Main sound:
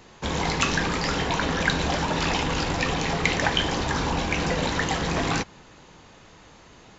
pump